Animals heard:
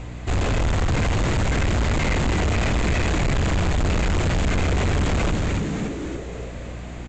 White-breasted Nuthatch